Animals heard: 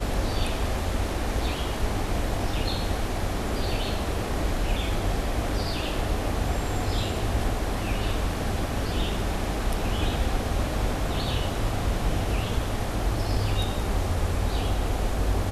Red-eyed Vireo